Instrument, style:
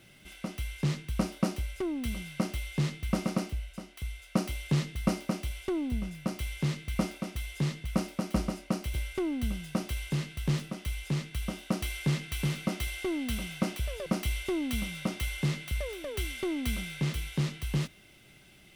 drum kit, afrocuban